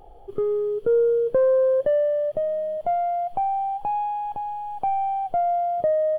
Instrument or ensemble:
electric guitar